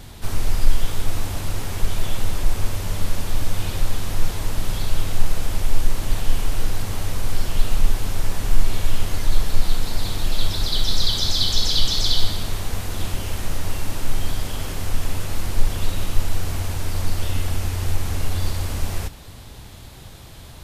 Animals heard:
Ovenbird, Red-eyed Vireo